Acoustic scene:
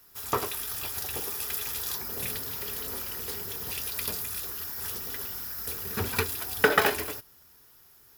kitchen